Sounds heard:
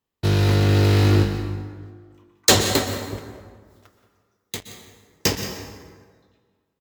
coffee machine